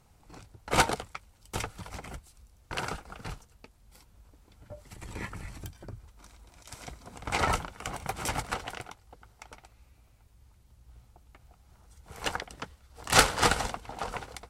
Falling logs in a woodshed
Recorded with digital recorder and processed with Audacity
collapsing, fall, wood, rumble, quake, shudder, blocks, shake, pile, logs, crashing, collapse, falling, rattle, rattling, crash, rumbling